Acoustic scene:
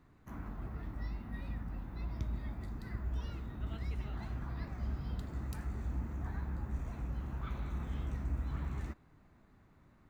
park